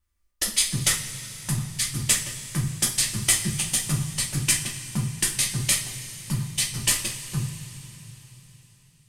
Beat box 100BPM 01 mono
A lofi beatbox percussion loop at 100 BPM.
100BMP, 100-BPM, beatboxing, lofi, loop, mono, rhythm